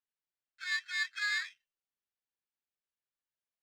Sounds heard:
male speech and man speaking, speech, shout, human voice